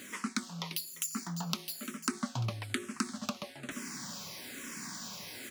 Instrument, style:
drum kit, funk